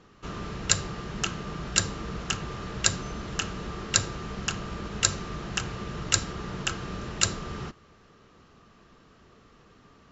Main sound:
valve